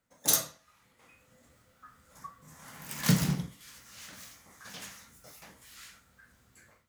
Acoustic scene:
restroom